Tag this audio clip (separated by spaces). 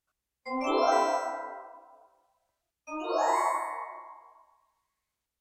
fairies fantasy fairy talk play playing talking